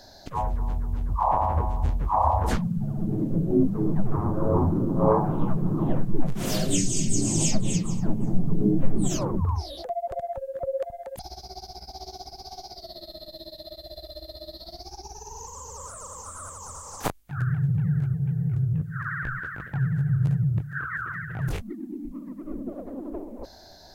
Postprocessed (granularized) sample of me playing Reaktor5Demo.
chirp, experimental, granular